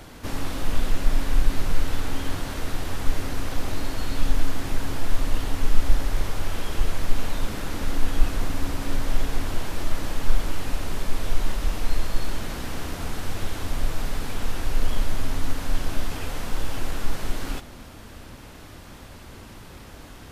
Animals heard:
Black-throated Green Warbler, Red-eyed Vireo